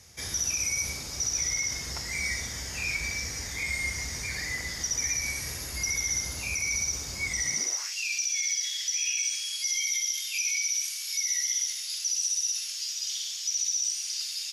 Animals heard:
Amazonian Barred-Woodcreeper, Amazonian Grosbeak, Cinnamon-throated Woodcreeper, Long-winged Antwren, White-necked Thrush